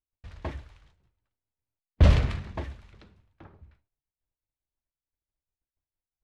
door wood old heavy kick open good impact 1 with rattle 1 without
door, heavy, impact, kick, old, open, rattle, wood